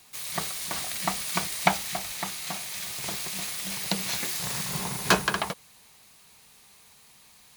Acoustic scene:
kitchen